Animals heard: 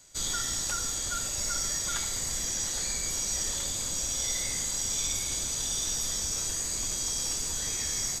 Black-billed Thrush, Ferruginous Pygmy-Owl, Hauxwell's Thrush